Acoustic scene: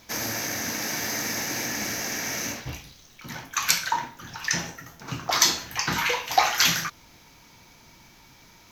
restroom